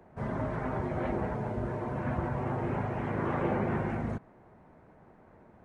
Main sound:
helicopter